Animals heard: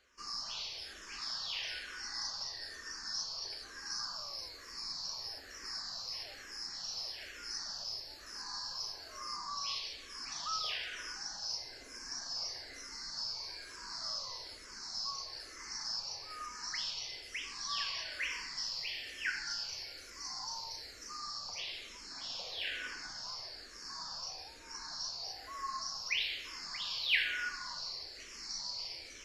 Black-faced Antthrush, Dusky-capped Greenlet, Hauxwell's Thrush, Mealy Parrot, Purple-throated Fruitcrow, Red-necked Woodpecker, Screaming Piha, Thrush-like Wren, Wing-barred Piprites, unidentified bird